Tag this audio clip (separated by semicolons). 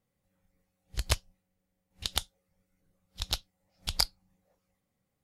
press; switch; torch; click; button; off; unpress; flashlight